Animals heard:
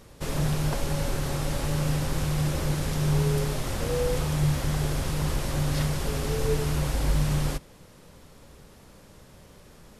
White-tipped Dove